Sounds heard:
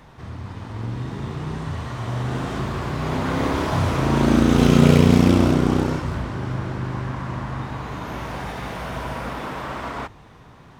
traffic noise and roadway noise, motor vehicle (road), vehicle